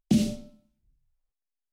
Fat Snare of GOD high tune 026
Fatter version of the snare. This is a mix of various snares. Type of sample: Realistic
tune, high, realistic, drum, god